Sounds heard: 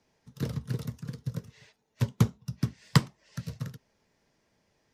keyboard typing